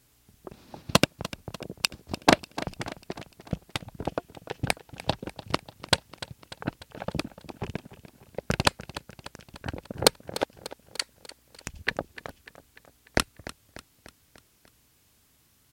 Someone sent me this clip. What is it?
touching a paper cup